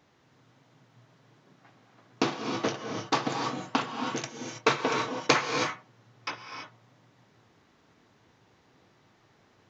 Sonido de golpes.